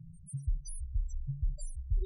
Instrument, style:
drum kit, jazz